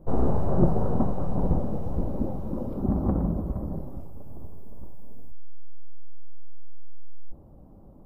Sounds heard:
thunder, thunderstorm